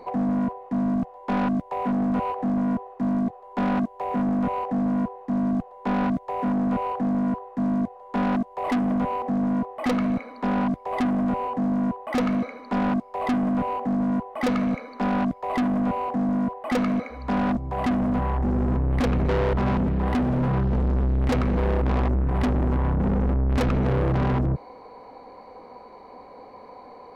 Short tune I made while messing around with music for podcasting. All made in ProTools.